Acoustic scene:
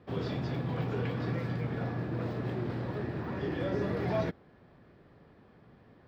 crowded indoor